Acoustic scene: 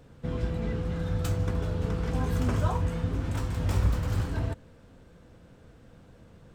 bus